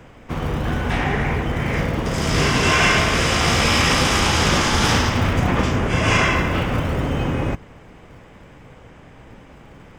Construction Site Sound - Take 1
atmo, construction, ambiance, soundscape, loud, ambient, rumble, background, site, background-sound, atmos